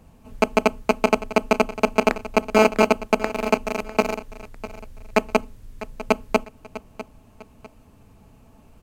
MobilePhone MagneticInt PartI
First section of an Iphone 4 cycling while attached to a dock, (some kind of unshielded Sony alarm/personal stereo). Recorded with Edirol R-05. Some distortion. Unprocessed. Hotel room ambience. Full version is posted as well.
magnetic-interference, mobile-phone, interference, magnetic, cell, mobile